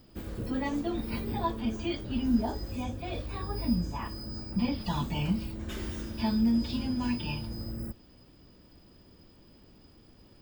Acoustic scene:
bus